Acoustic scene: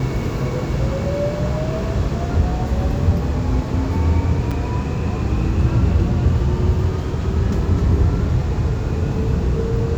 subway